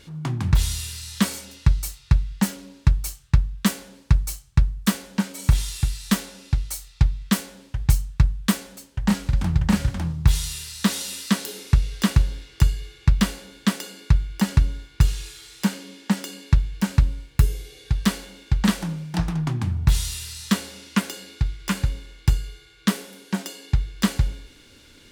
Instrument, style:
drum kit, rock